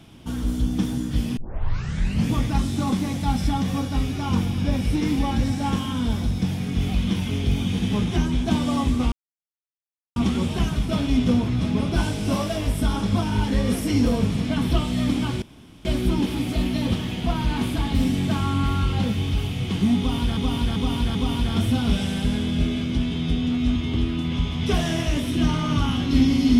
Caminando desde el Congreso de la Nación por Av. de Mayo hasta el camión del Partido Obrero.